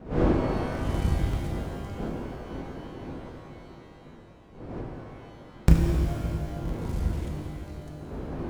Placing a gun on the table and pulling it off
slide, draw, revolver, place, gun, pull